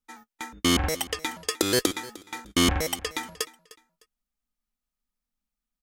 MetalicGlitchGroove 125bpm01 LoopCache AbstractPercussion
Abstract Percussion Loop made from field recorded found sounds